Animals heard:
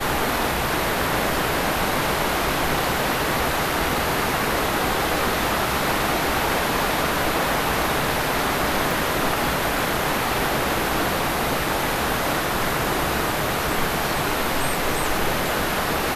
unidentified bird